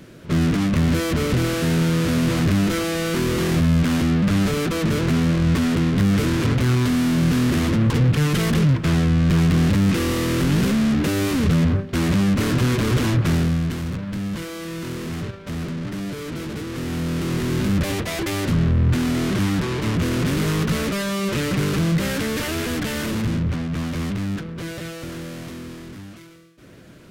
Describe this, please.
20070128.bronca.rif
electric guitar with lots of distorsion. Not my favourite sound but hey.